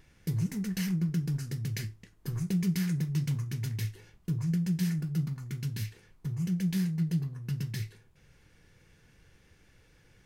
Loop2 005 OverTheTopTomFill
I recorded myself beatboxing with my Zoom H1 in my bathroom (for extra bass)
This is a rather over-the-top tom fill at 120bpm.
120bpm, Dare-19, beatbox, fill, loop, percussion, rhythm, rhythmic, tom